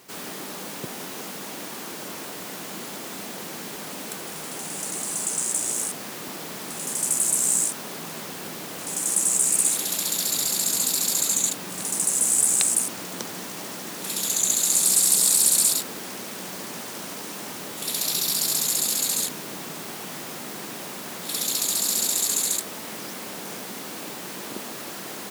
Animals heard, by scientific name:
Chorthippus eisentrauti